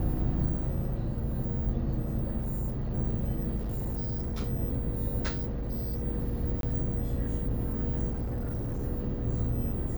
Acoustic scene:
bus